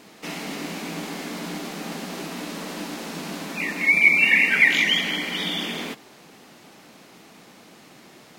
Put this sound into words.
Very seletive recording of a birdsong early in the morning on the begining of April.
The city ambience was heavily processed, so when the car appears it sounds quirky. It is left there on purpose, as I guess everyone is going to cut only the part that one needs.
Equipment: Sony PCMD100